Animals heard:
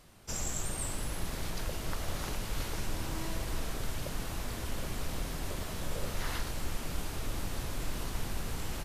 Blackburnian Warbler